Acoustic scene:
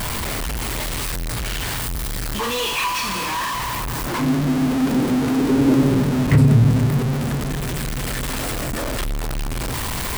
elevator